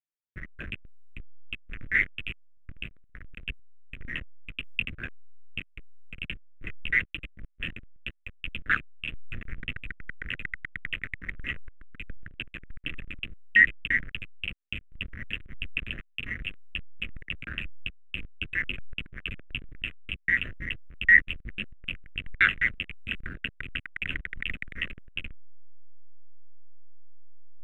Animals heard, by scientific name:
Boana bischoffi, Leptodactylus latrans, Sphaenorhynchus surdus